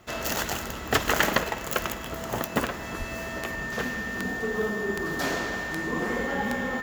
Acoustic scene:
subway station